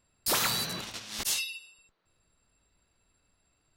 blizzard FX anime 80s cheesy 2
80s, anime, blizzard, cartoon, cartoonish, cheesy, fantasy, fx, processed, scifi